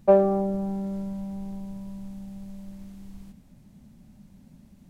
violin spiccato G2
spiccato, violin